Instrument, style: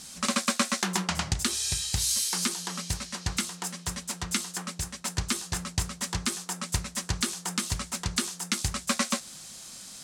drum kit, rock